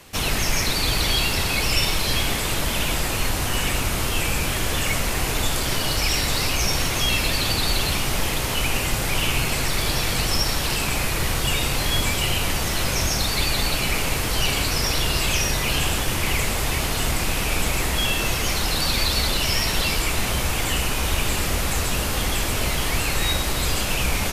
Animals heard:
American Robin, Hermit Warbler